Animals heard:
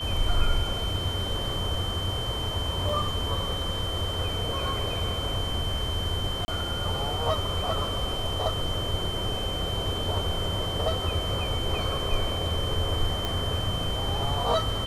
Canada Goose, Tufted Titmouse